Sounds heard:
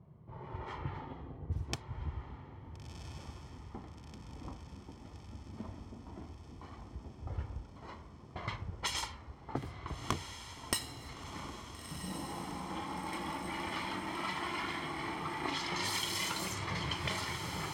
cutlery dishes, door open close, footsteps, running water